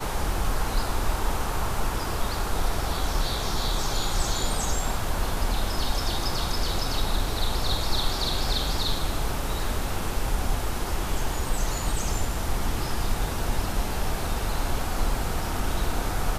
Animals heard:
Blackburnian Warbler, Ovenbird, Red-eyed Vireo